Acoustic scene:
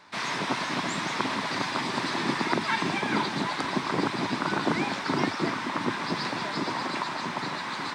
park